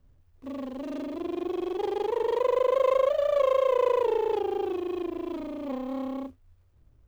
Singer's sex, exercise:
female, scales